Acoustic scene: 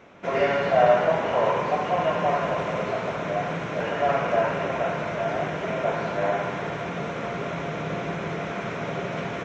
subway